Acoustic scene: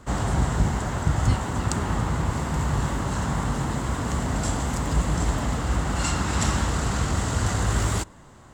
street